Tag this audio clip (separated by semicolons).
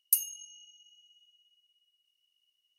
percussion; finger-cymbals; bell; cymbal; ding; orchestral; chime